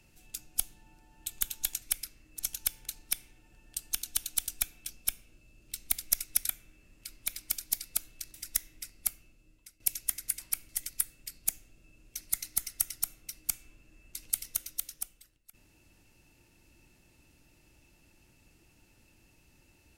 Edwards Hands
A snapping jolly scissor who is just trying to make it in the world. One snipping job at a time.